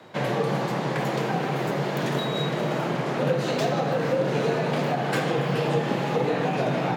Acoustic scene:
subway station